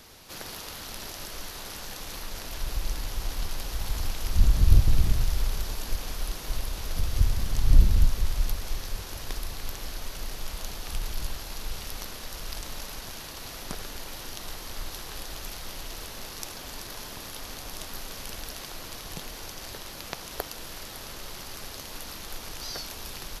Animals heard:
Hawaii Amakihi